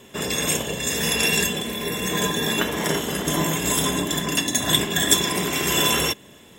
stone sliding
A slab of stone continuously moved around on a sandy tiled floor. Might help to create some adventure sounds like big stone doors swinging open, or a stone lock being released.
Adventure, Cave, Concrete, Drag, Rock, Sliding, Stone